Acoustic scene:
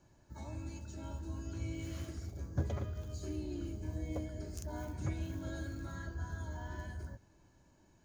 car